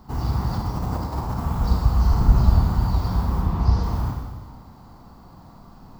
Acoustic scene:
park